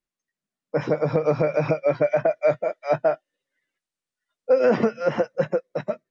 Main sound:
cough